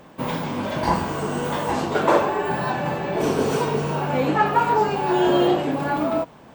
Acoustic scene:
cafe